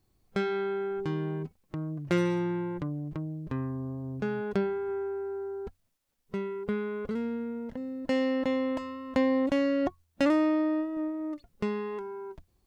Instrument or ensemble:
acoustic guitar